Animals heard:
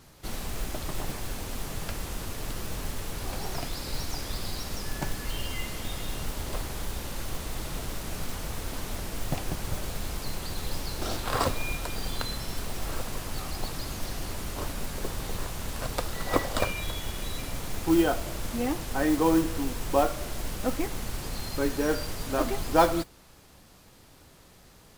Common Yellowthroat, Hermit Thrush, Magnolia Warbler